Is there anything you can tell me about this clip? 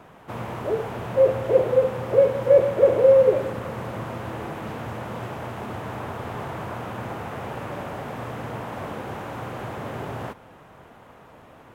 Urban owl hoot
Owl in the backyard in a residential area near a major street. Recorded with a Audio-Technica BP4025 X/Y Stereo mic, SD 302 mixer, and Zoom H5.
ambient, bird, city, field-recording, hoot, night, nighttime, owl, urban